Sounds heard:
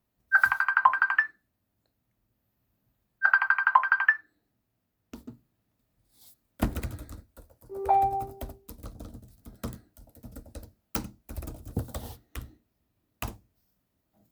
keyboard typing, phone ringing